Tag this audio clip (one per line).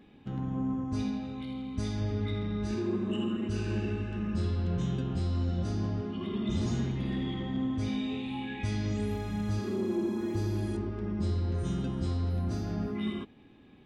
Experimental
Loop